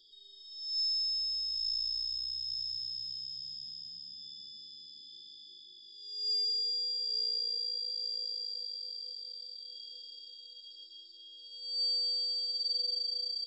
Eerie alien sound created with Alien Artifact VST synth and Ice FX filter. This is a seamless ambient loop intended for sci-fi games or creepy alien abduction horror movies. Part of my upcoming Alien Factory soundpack.
What is Ice FX? It's a special form of reverb filter which makes samples sound like cold ice, metallic hissing or whistling.